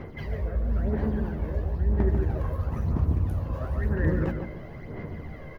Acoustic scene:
park